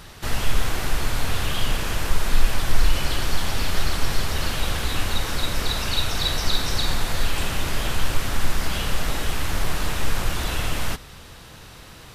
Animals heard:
Ovenbird, Red-eyed Vireo